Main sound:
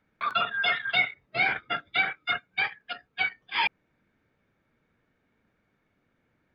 laughter